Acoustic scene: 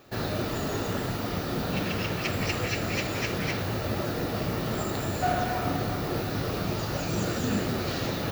park